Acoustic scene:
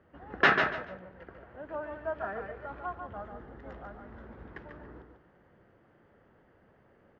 residential area